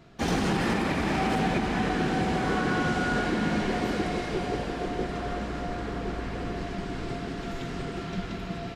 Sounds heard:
train, rail transport, vehicle